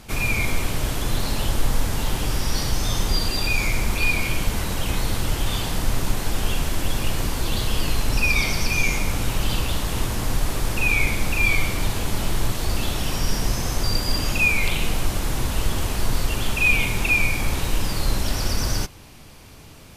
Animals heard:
Black-throated Blue Warbler, Black-throated Green Warbler, Red-eyed Vireo, Tufted Titmouse